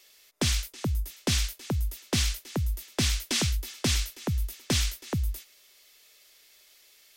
trance beat 140bpm
hard, house, cool, repeat, trance, guitar, loop, beat, 140bpm, piano, smooth